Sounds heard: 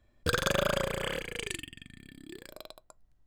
burping and eructation